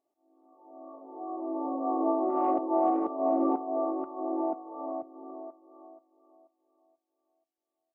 Neo Sweep
A light sweep effect useful for subtler transitions